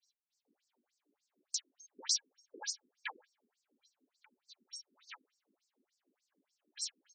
Two chef's knives sliding against each other
Sliding two big kitchen knives against each other, to get that cinematic "knife coming out of the scabbard" sound. Some good decay. Could be used for medieval, ninja, horror or kitchen sounds.
blade, clang, clank, cut, cutlery, fight, hit, horror, horror-movie, impact, kitchen, knife, knife-fight, knight, knives, medieval, metal, metallic, ninja, scabbard, slice, stab, steel, sword, sword-fight